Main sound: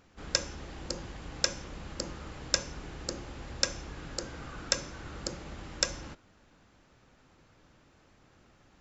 valve